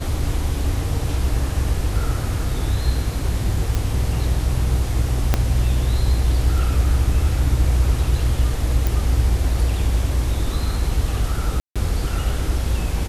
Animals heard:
American Crow, Eastern Wood-Pewee